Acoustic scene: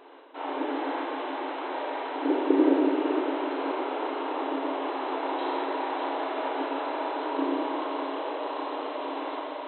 street